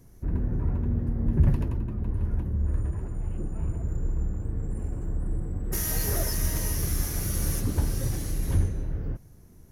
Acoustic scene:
bus